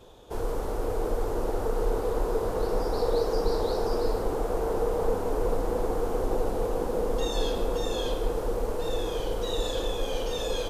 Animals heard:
Blue Jay, Common Yellowthroat